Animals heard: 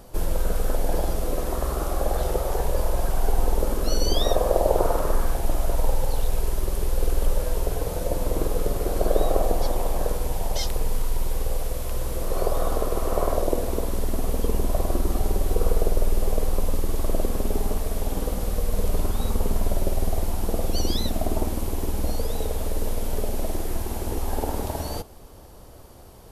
Eurasian Skylark, Hawaii Amakihi